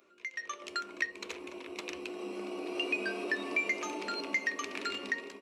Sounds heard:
keyboard typing, phone ringing, vacuum cleaner